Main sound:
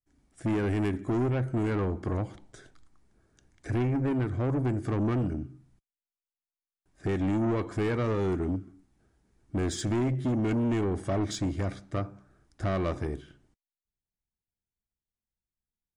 speech